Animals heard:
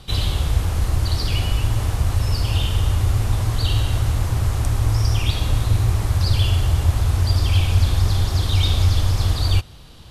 Ovenbird, Red-eyed Vireo